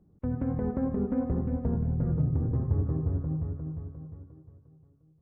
A creepy diminished digital short scale created with Pocket Band for Android